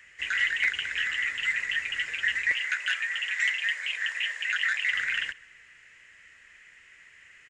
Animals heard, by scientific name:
Boana bischoffi, Sphaenorhynchus surdus